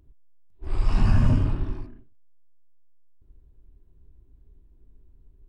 Made by me saying "Roar" into the mic twice in a growly voice and lowering to pitches one deeper than the other. Edited with Audacity.